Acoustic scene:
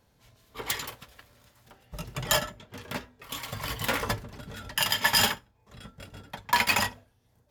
kitchen